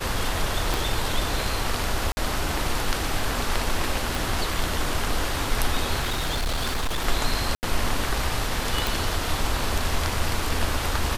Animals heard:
Black-throated Blue Warbler